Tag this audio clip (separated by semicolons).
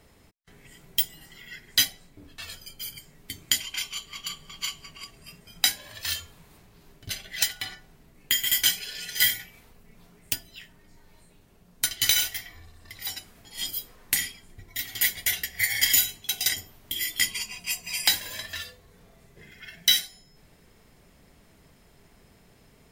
Dish; Crashing